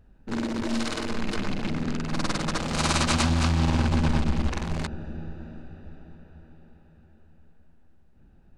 Processed Babbling Brook 3
Originally a recording of a brook in Vermont (see my Forest Ambience sound pack), time stretched and pitch shifted in BIAS Peak and processed with Sean Costello's Valhalla Room reverb.
brook, stream, processed, time-expansion, field-recording, abstract-sound